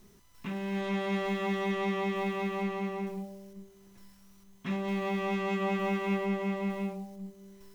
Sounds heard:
bowed string instrument, musical instrument, music